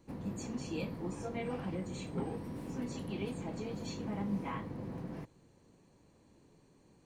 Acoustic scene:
bus